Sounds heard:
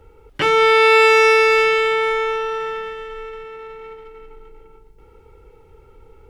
bowed string instrument, musical instrument, music